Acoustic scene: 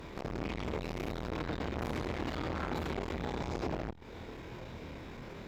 cafe